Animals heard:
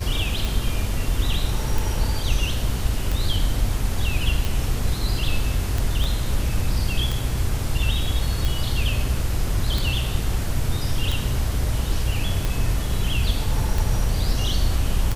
Black-throated Green Warbler, Hairy Woodpecker, Hermit Thrush, Red-eyed Vireo